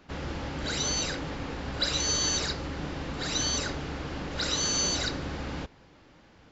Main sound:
slide rail